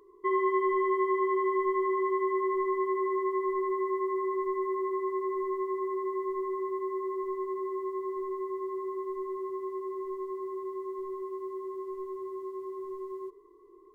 Himalayan Singing Bowl #3
Sound sample of antique singing bowl from Nepal in my collection, played and recorded by myself. Processing done in Audacity; mic is Zoom H4N.
hit, bowl, percussion, ring, tibetan-bowl, brass, ting, bell, metallic, meditation, tibetan, gong, clang, strike, metal, bronze, singing-bowl, harmonic, drone, chime, ding